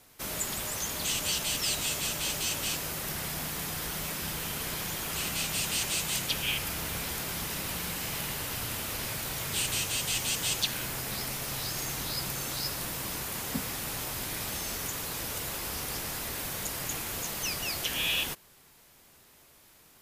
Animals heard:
Rattling Cisticola